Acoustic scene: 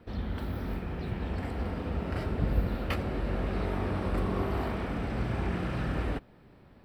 residential area